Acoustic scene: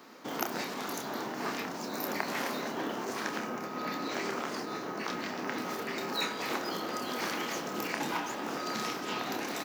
park